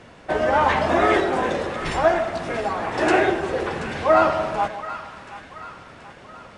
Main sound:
shout